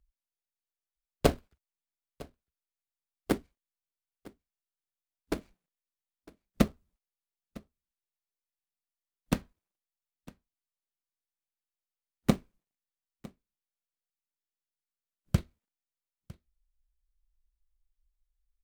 06 Football - Goalie Catch
The goalie catching the football.
Football, CZ, Goalie, Catch, Panska, Pansk, Sport, Czech